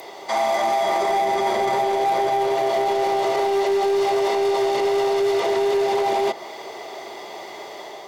Ambient Wave 7
This sound or sounds was created through the help of VST's, time shifting, parametric EQ, cutting, sampling, layering and many other methods of sound manipulation.
Any amount donated is greatly appreciated and words can't show how much I appreciate you. Thank you for reading.
abcel, awesome, beautiful, chords, cool, cuts, edits, extreme, game, loading, long, longer, loop, loud, lovely, music, pauls, processed, project, reverb, reverbed, samples, screen, sounds, stretched